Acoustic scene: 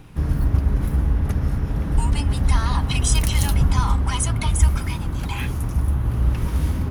car